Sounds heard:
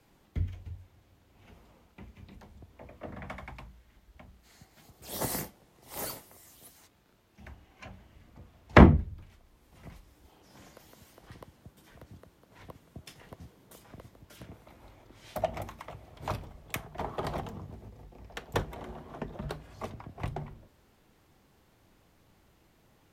footsteps, wardrobe drawer open close, window open close